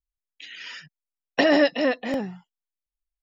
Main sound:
throat clearing